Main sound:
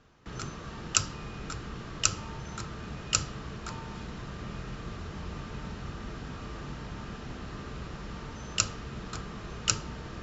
valve